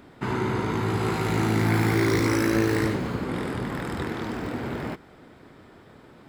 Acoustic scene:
street